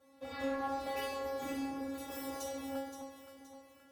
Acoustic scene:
restaurant